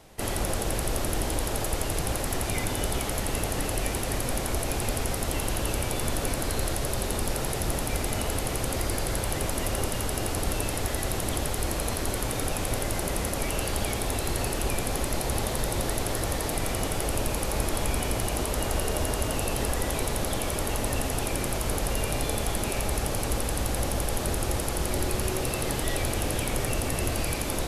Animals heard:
Baltimore Oriole, Wood Thrush